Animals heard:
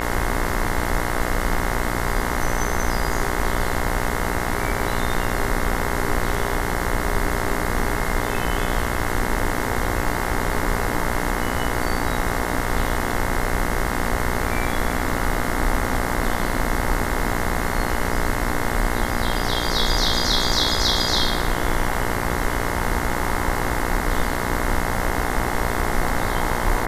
Black-throated Green Warbler, Hermit Thrush, Ovenbird, Red-eyed Vireo